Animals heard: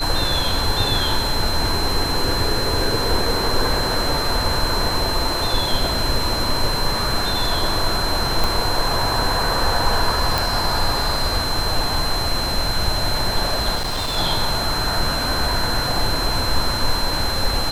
Blue Jay, Ovenbird, Pine Warbler